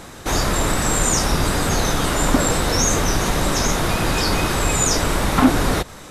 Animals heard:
Green Jay